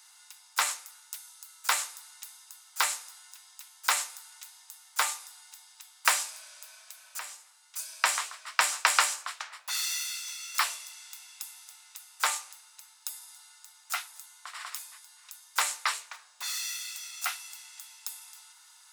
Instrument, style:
drum kit, blues